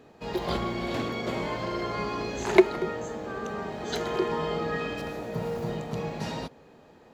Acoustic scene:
cafe